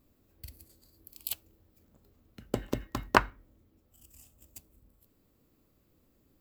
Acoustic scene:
kitchen